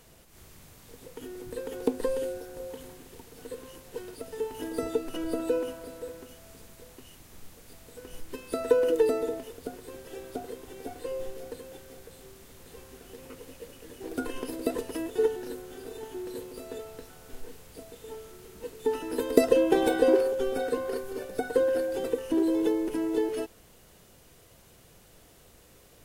Charango improv
Very quiet Charango (small Andean stringed instrument) improvisation.
charango, improvisation, plucked, string